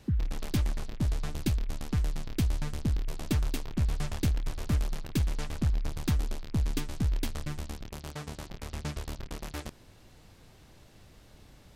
Synth Arpeggio 01
Arpeggio Loop.
Created using my own VSTi plug-ins